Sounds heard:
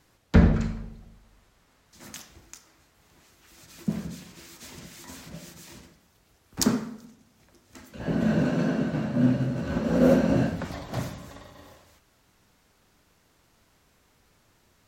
door open close